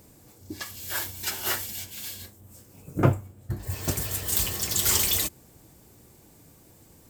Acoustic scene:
kitchen